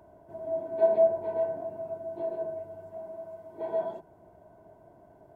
GGB A0227 tower NEE door
Contact mic recording of the Golden Gate Bridge in San Francisco, CA, USA from the center of maintenance door, east side of the east leg of the north tower. Recorded October 18, 2009 using a Sony PCM-D50 recorder with Schertler DYN-E-SET wired mic.
contact-mic, Schertler, Golden-Gate-Bridge, contact-microphone, steel-plate, microphone, wikiGong, contact, metal, bridge, field-recording, Sony-PCM-D50, DYN-E-SET, cable, steel